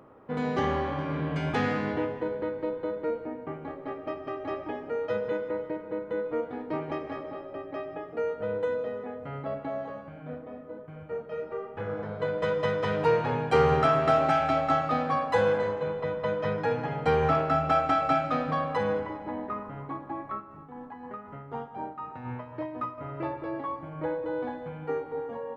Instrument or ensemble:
solo piano